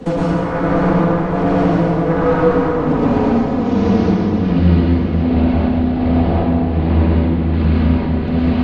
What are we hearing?
spaceship engine2
Unusual drone with artifacts created by altering header of non-audio file and processing.